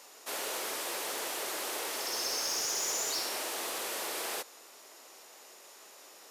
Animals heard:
Northern Parula